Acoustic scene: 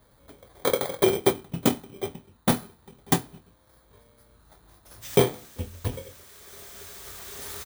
kitchen